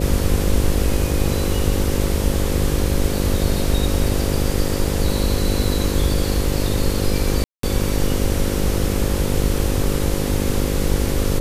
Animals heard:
Hermit Thrush, Winter Wren